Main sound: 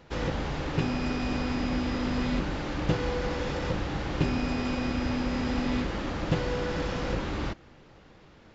slide rail